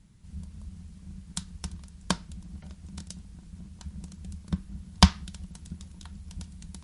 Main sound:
fire